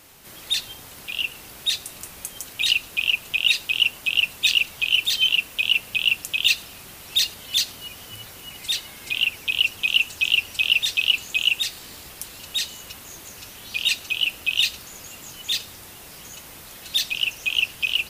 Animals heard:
Village Weaver, Yellow-breasted Apalis